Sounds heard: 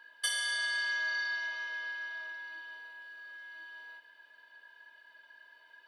crash cymbal, cymbal, percussion, musical instrument, music